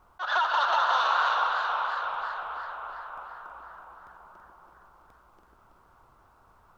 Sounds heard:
laughter, human voice